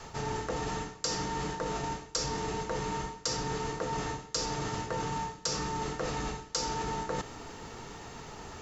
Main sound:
valve